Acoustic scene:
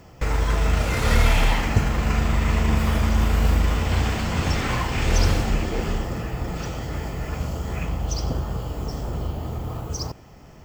residential area